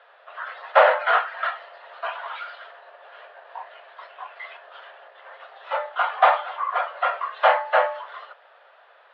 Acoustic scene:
kitchen